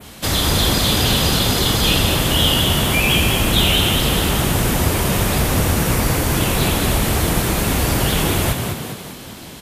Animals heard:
Ovenbird, Red-eyed Vireo, Scarlet Tanager